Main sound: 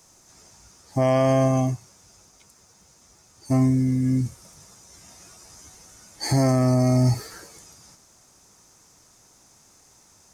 sigh